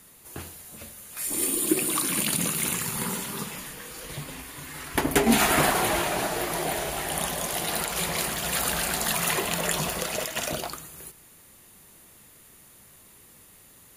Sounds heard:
footsteps, running water, toilet flushing